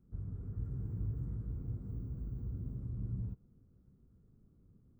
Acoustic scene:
car